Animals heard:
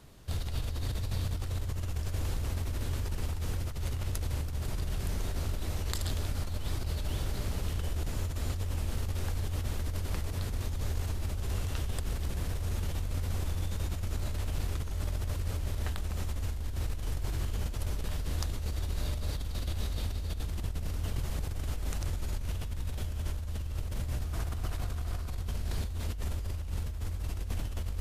Black-capped Chickadee, Common Yellowthroat, Downy Woodpecker, Ovenbird, Red-eyed Vireo, Yellow-bellied Flycatcher